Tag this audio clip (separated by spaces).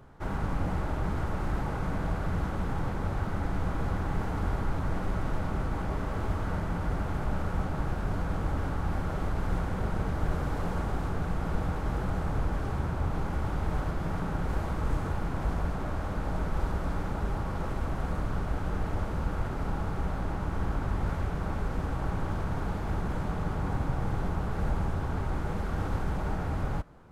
car drive driving engine motor road van vehicle volkswagen wind